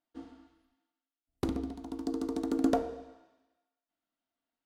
low conga wet
Lower tuned conga samples, rolls, short grooves, etc. with added quality reverberation.